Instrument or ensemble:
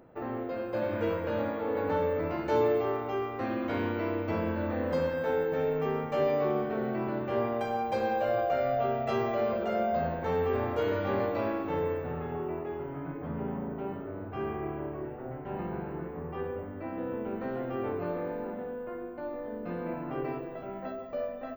solo piano